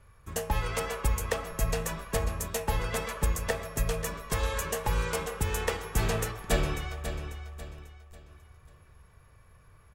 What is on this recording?
Sample de sonido ranchera mexicana